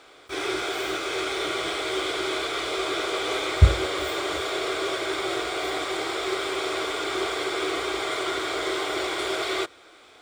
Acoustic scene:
subway